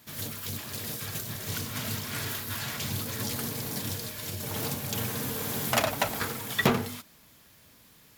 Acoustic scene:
kitchen